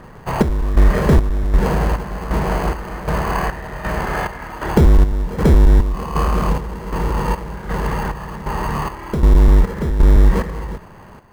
Trapped in a ventilation system, a character is desperately trying to navigate the confusing tunnels while vicious aliens are hunting them down, until finally they are discovered and the chase is on! That's background story I made when creating this piece.
You can split the music at exactly 35 seconds to get the more tension-side of the music and the chase element of the music.
This was created using ACID Pro 7 relying on Sinnah VST plugin a fair bit, it's a great free plugin!